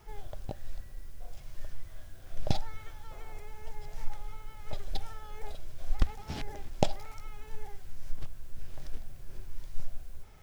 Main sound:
mosquito